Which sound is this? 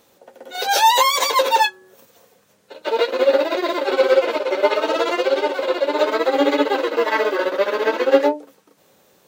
violin frightened2
noise, non-vibrato, se, strange, string-instrument, violin